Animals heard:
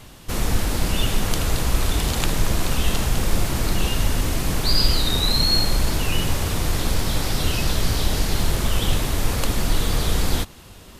Eastern Wood pewee, Ovenbird, Red-eyed Vireo